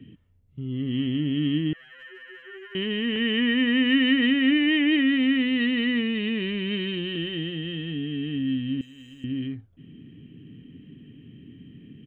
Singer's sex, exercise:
male, scales